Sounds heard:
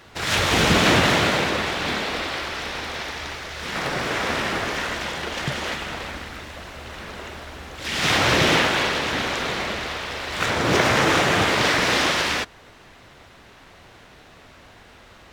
waves and surf, ocean, water